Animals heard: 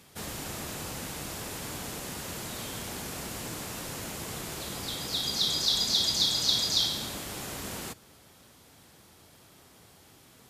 Blue-headed Vireo, Ovenbird